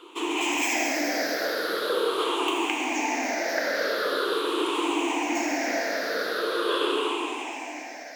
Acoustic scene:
restaurant